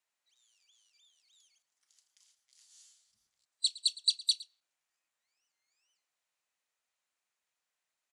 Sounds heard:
chirp and tweet, bird vocalization and bird call and bird song, bird, wild animals, animal